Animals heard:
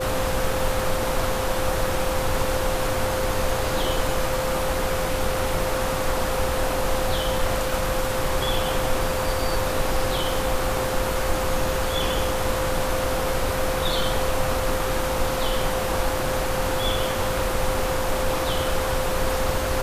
Black-throated Green Warbler, Blackburnian Warbler, Blue-headed Vireo